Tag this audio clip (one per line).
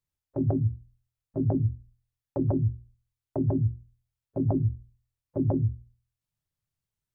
Mongo
Synth
Analog
W0
Modular